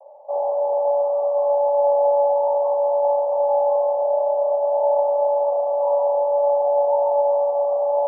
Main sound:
fan